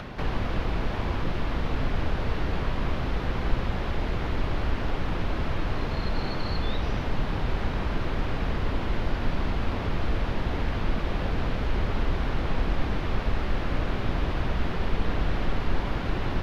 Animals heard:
Black-throated Green Warbler